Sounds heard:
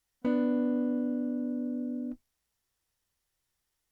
electric guitar, strum, guitar, plucked string instrument, musical instrument, music